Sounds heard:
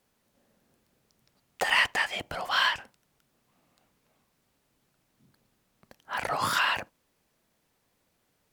whispering, human voice